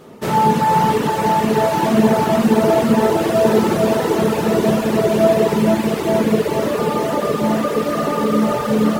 meditation pad
a nice padsound with lots of relaxing ingridients.
pad, relaxation